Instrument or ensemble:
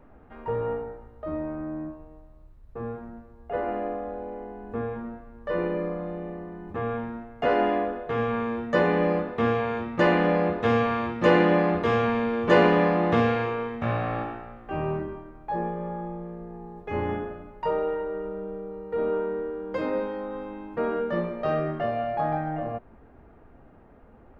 solo piano